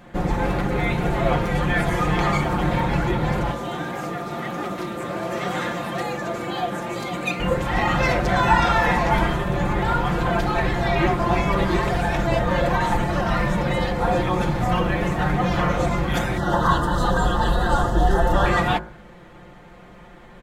Disembarking Riverboat Crowd
A crowd of tourists disembark from the Belle of Cincinnati after a tour along the Ohio River. Crowd moves from right to left in the stereo image. There may be some mention of stepping in duck poop by one of the tourists, but I will leave that up to you to confirm.
GEAR: Zoom H6, XYH-6 X/Y capsule (120 degree stereo image), Rycote Windjammer, mounted on a tripod.
ADPP, belle, boat, boats, cincinnati, dock, ohio, river, riverside, shore, tourism, waterway, waves